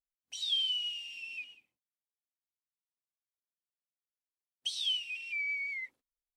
Four versions of a distant hawk cry recreated by way of a whistling technique. Recorded in a car during tech using a Tascam DR40 and edited in Logic.